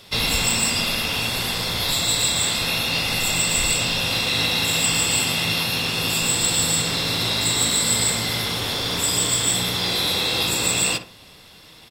Costa Rica 1 Insects
ambiance, costa-rica, field-recording, insects, summer